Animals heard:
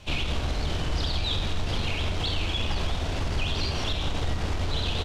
Red-eyed Vireo